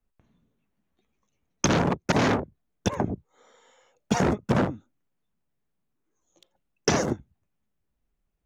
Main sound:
cough